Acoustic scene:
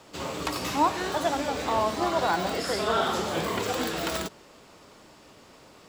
restaurant